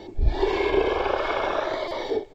dragon growl breathy 3
Dragon sound created for a production of Shrek. Recorded and distorted the voice of the actress playing the dragon using Audacity.
monster, roar, vocalization, creature, dragon